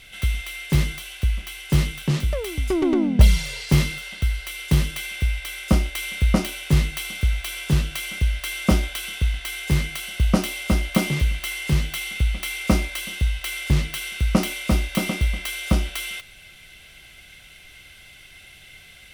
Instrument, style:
drum kit, dance